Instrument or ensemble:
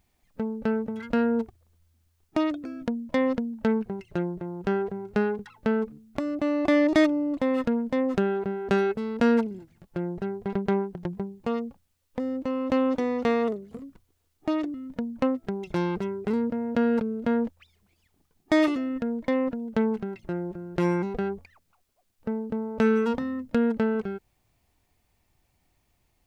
acoustic guitar